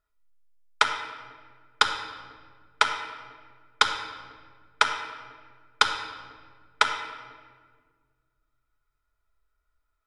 Wittner 60 BPM
Wooden Wittner metronome at 60 BPM, approx 1 minute duration.
60-bpm, clock, minutes, seconds, tick-tock, time, wittner-metronome